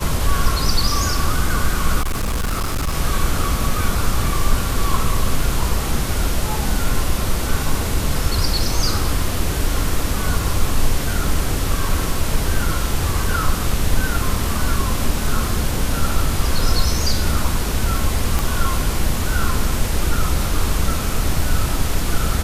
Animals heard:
American Herring Gull, Black-throated Green Warbler, Magnolia Warbler